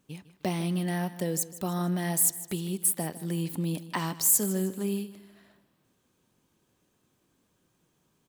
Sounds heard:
female speech and woman speaking, speech, human voice